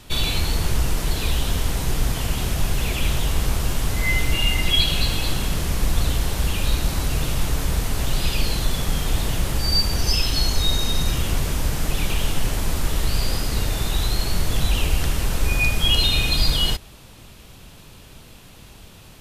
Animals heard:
Eastern Wood pewee, Hermit Thrush, Red-eyed Vireo